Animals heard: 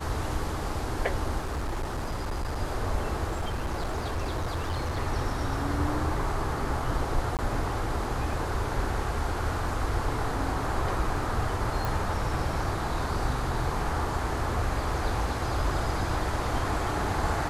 Common Yellowthroat, Eastern Towhee, Swamp Sparrow, unidentified bird